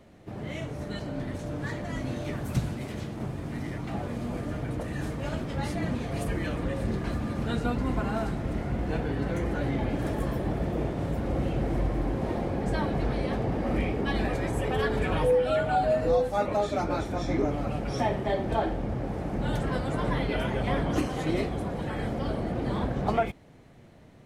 metro underground ambient opening closing doors noisy transport catalan spanish barcelona
ambient, closing, doors, metro, noisy, opening, transport, underground